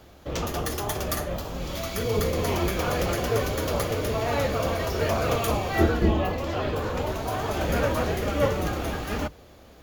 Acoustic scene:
cafe